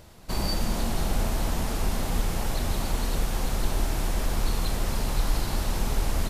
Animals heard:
Black-throated Blue Warbler, Black-throated Green Warbler, Red Crossbill